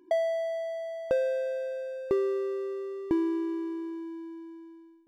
4-tone chime DOWN
A simple and short 4-tone chime going down.
microphone, ding, chime, pa